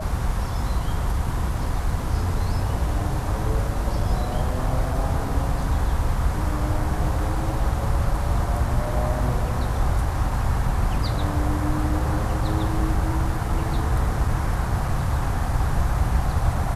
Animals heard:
American Goldfinch